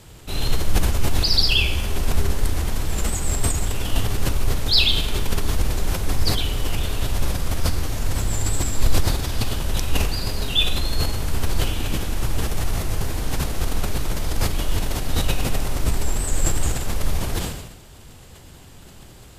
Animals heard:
Bay-breasted Warbler, Blue-headed Vireo, Eastern Wood pewee, Ovenbird